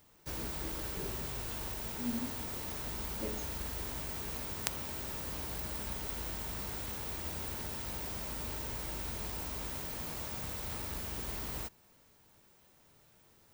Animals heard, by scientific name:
Metaplastes ornatus